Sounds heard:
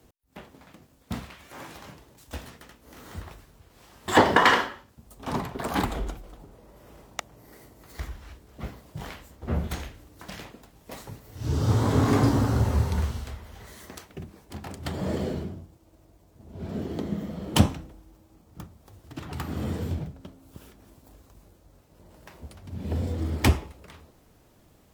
footsteps, wardrobe drawer open close, window open close